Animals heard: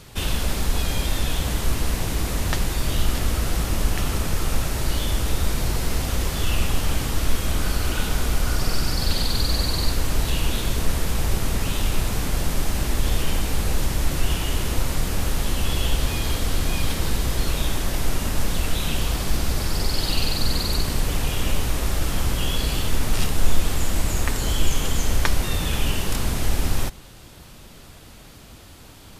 American Crow, Black-and-white Warbler, Blue Jay, Pine Warbler, Red-eyed Vireo